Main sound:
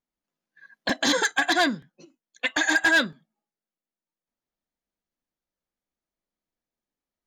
throat clearing